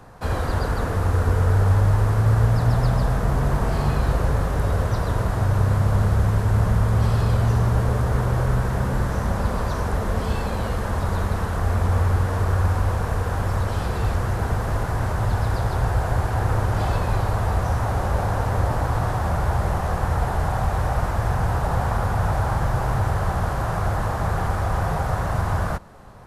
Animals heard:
American Goldfinch